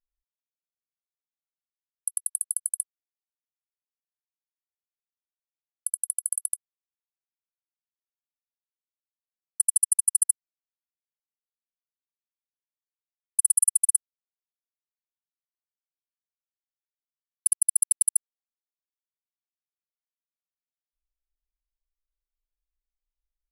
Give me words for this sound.
UI sounds pt1
A sound inspired from some technological/science fictional UI interface.
Sounds are created using SuperCollider programming language and FM technique.